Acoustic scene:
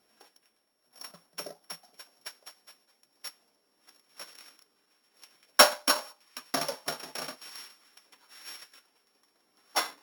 kitchen